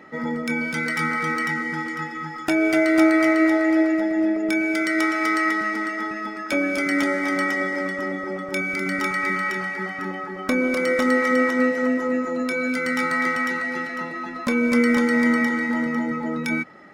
fantasy tune
Fantasy music created for various purposes. Created with a syntheziser and recorded with MagiX studio.